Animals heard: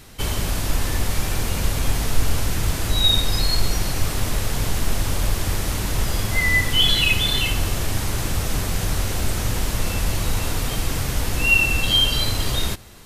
Hermit Thrush